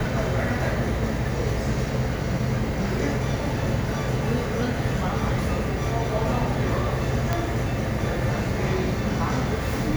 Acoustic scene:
crowded indoor